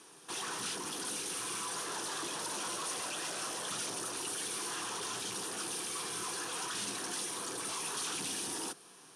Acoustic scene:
kitchen